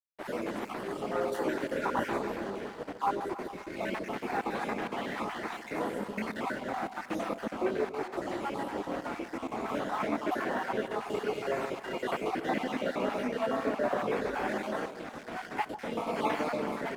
lunchtime cafeteria Kantine mittags
stereo ambiance of a medium sized cafeteria during lunchtime, spoken language is German
Atmo, lunch, ambiance, field-recording, German